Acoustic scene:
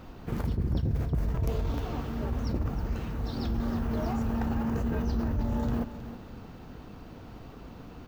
park